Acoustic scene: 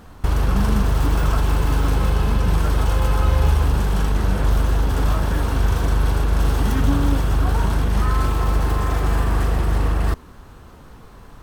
bus